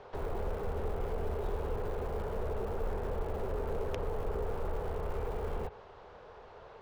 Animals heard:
Hermit Thrush